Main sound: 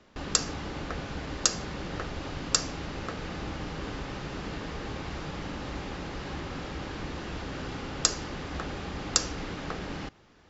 valve